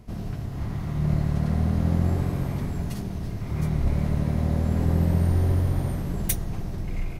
A tractor trailer shifting gears from inside.